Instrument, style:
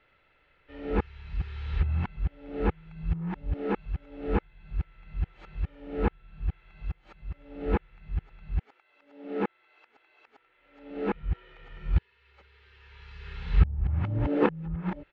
drum kit, pop